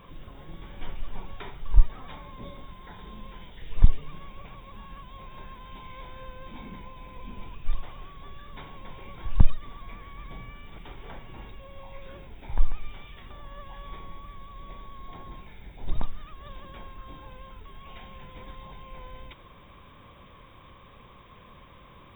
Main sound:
mosquito